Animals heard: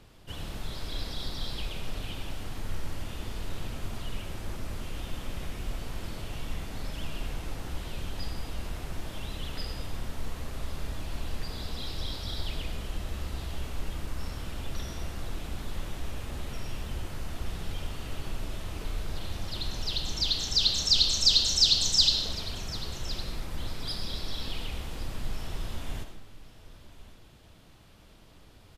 Hairy Woodpecker, Mourning Warbler, Ovenbird, Red-eyed Vireo